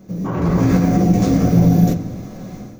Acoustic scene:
elevator